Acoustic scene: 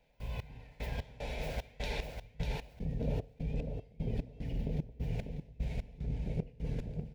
residential area